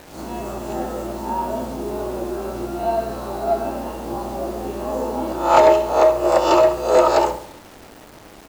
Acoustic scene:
cafe